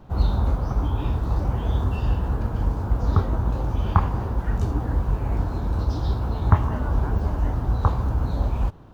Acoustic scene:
park